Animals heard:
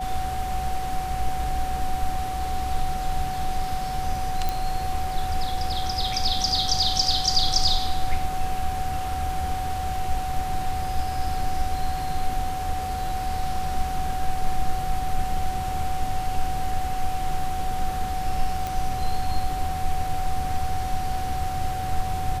Black-throated Green Warbler, Ovenbird